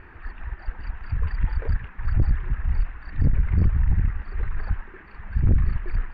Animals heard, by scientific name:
Gryllus campestris